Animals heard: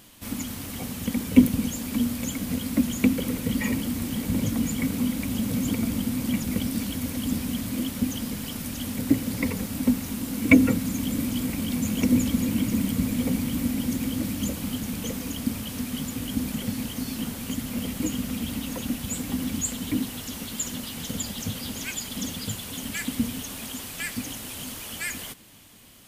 Mouse-colored Penduline-Tit, White-bellied Go-away-bird